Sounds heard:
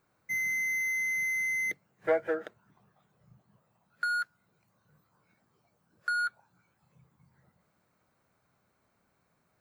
alarm